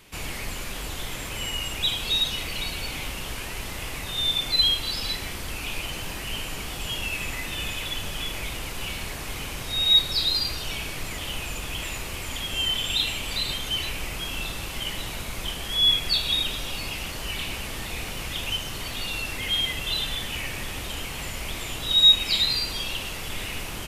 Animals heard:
American Robin, Golden-crowned Kinglet, Hermit Thrush